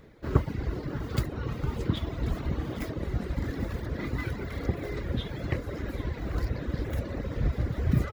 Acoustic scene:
park